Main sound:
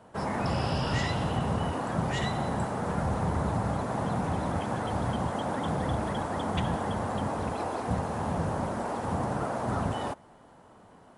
bird chirp